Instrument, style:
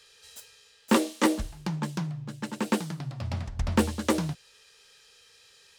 drum kit, hiphop